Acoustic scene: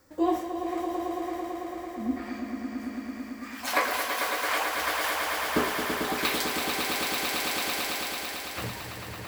restroom